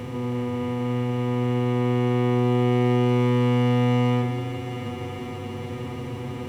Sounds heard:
bowed string instrument, musical instrument, music